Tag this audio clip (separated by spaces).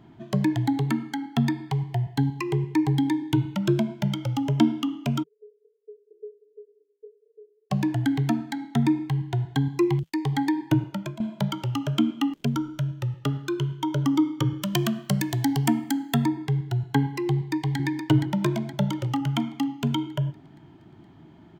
space drizzling nature jungle mysterious weather rain music intresting